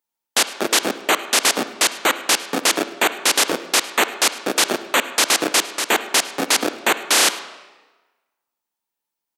Atari 2600 Beat 2
Beats recorded from the Atari 2600